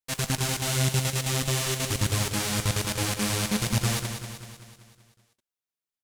Destiny bass
Bassline for trance music. created with f.l. studio 6 and has high distortion on it.
progression, 140-bpm, beat, phase, synth, bassline, bass, drumloop, strings, distorted, sequence, trance, melody, techno, flange